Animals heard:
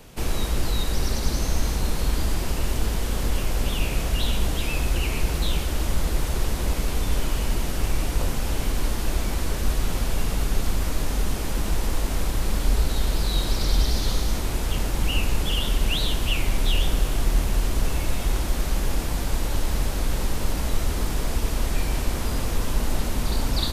Black-throated Blue Warbler, Ovenbird, Prairie Warbler, Scarlet Tanager